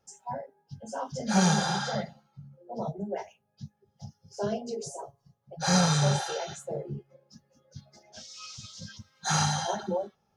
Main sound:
sigh